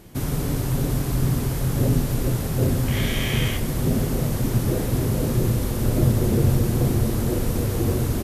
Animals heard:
Clark's Nutcracker